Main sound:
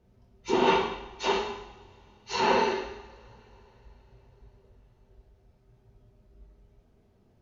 sniff